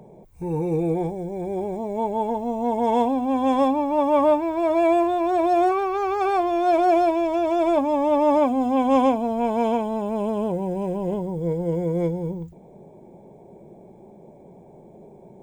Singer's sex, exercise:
male, scales